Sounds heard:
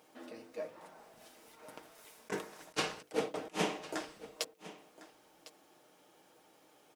walk and footsteps